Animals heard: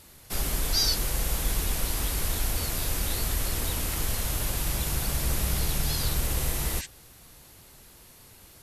Eurasian Skylark, Hawaii Amakihi